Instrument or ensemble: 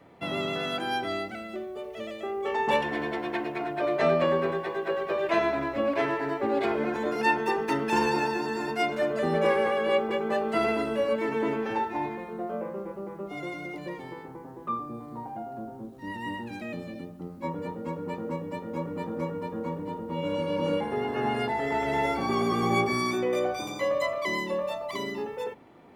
accompanied violin